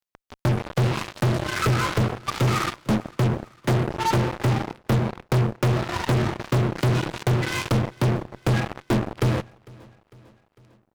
Single Drum Kids in BG
recorded on a Sony PCM D50
xy pattern
BG, Drum, Kids, Single